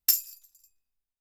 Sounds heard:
tambourine, percussion, musical instrument, music